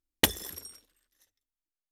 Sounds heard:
shatter, crushing, glass